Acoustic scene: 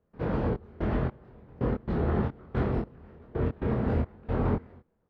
subway station